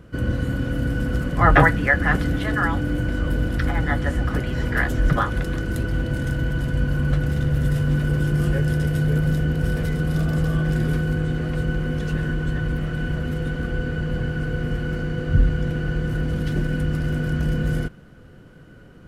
Joined in progress: Pre-flight instructions are given on a commercial flight.